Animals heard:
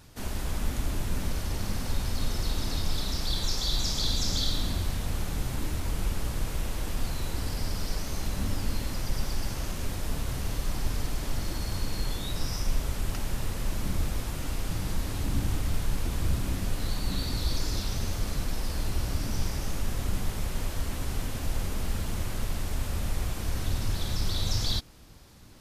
Black-throated Blue Warbler, Black-throated Green Warbler, Chipping Sparrow, Hooded Warbler, Ovenbird